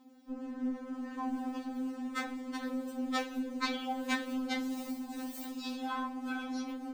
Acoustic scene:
elevator